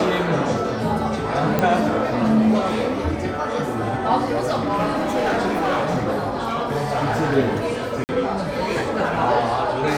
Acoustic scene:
crowded indoor